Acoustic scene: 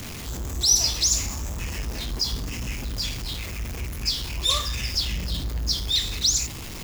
park